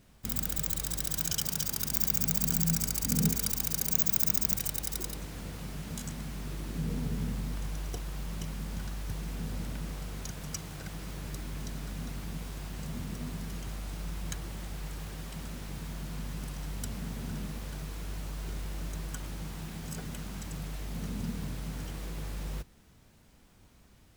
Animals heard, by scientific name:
Odontura glabricauda